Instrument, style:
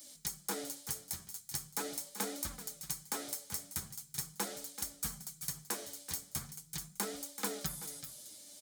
drum kit, rock